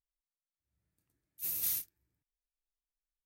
The sound of applying deodorant spray
aerosol, deodorant